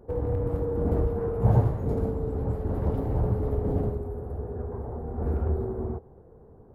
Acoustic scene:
bus